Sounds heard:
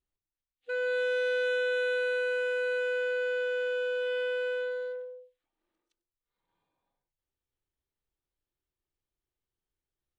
wind instrument and woodwind instrument, musical instrument, music